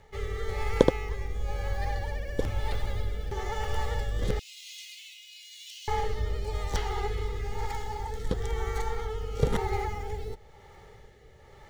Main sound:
mosquito